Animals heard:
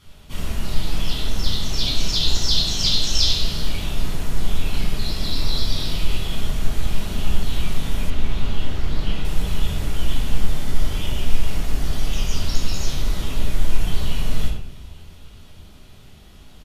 Chestnut-sided Warbler, Mourning Warbler, Ovenbird, Red-eyed Vireo